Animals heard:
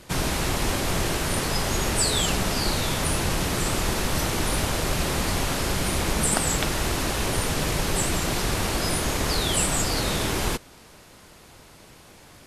Rufous-collared Sparrow